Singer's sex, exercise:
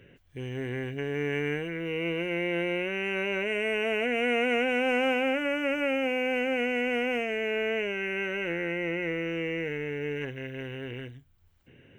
male, scales